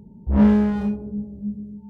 Some of the glitch / ambient sounds that I've created.
glitch, reaktor